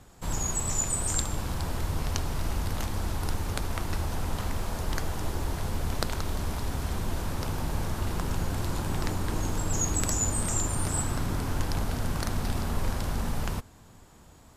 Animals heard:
Blackburnian Warbler